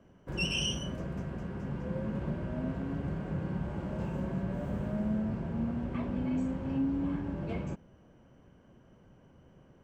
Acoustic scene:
subway